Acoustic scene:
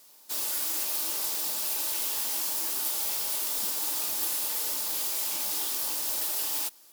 restroom